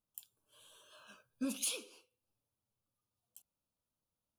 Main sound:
sneeze